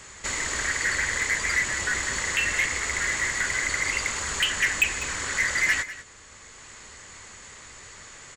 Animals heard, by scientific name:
Boana bischoffi, Sphaenorhynchus surdus